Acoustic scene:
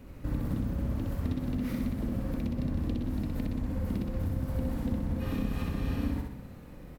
bus